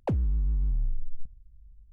Software generated base drum.
drums, synth, bd